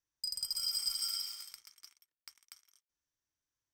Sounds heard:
glass